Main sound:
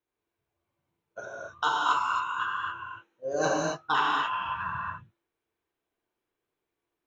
laughter